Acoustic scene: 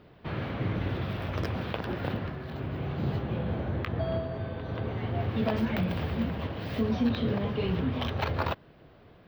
bus